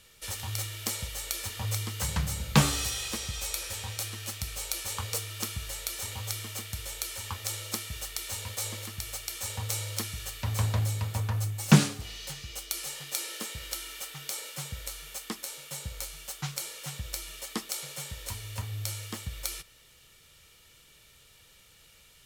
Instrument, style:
drum kit, afrocuban